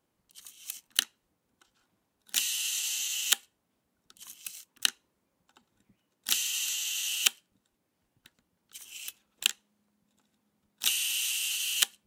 Old film camera shutter
The shutter of a really big old Technika film camera. The shutter speed was set to 1 second.
OWI, camera-shutter, film, film-camera, long-exposure, old-camera, sfx, shutter, sound-effect, technika